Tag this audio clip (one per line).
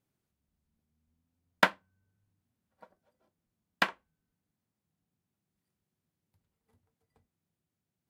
glass
cup
putting
down
empty